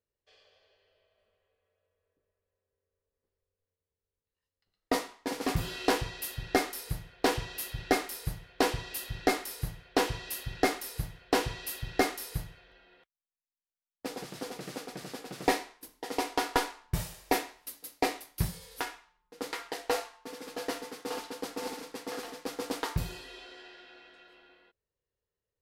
HipHop kit - upbeats 10 - small+big snare - trash ride
Some upbeat drum beats and fills played my hip hop drum kit:
18" Tamburo kick
12x7" Mapex snare
14x6" Gretsch snare (fat)
14" old Zildjian New Beat hi hats w tambourine on top
18"+20" rides on top of each other for trashy effect
21" Zildjian K Custom Special Dry Ride
14" Sabian Encore Crash
18" Zildjian A Custom EFX Crash
hip, hop, kick, kit, beats, hihat, crash, snare, upbeat, drums